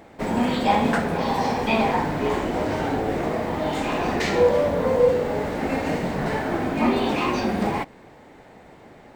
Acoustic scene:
elevator